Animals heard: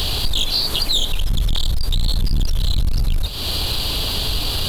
Eurasian Skylark